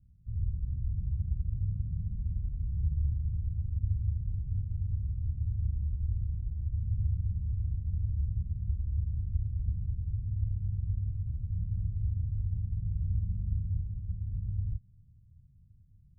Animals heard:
Ovenbird